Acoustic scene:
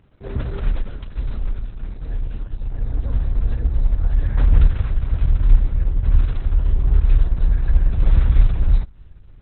bus